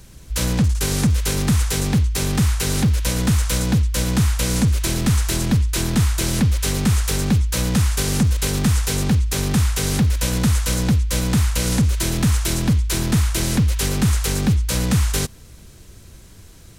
Overworld [FULL]
A full loop with video game sounding synths with modern sounding dance music. Perfect for happier exciting games. THANKS!
8bit, mario, music, sega, videogame